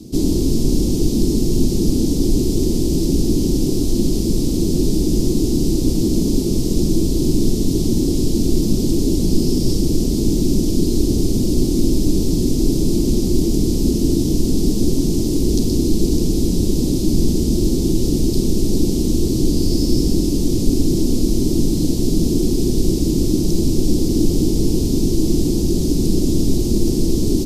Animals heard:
Black-throated Blue Warbler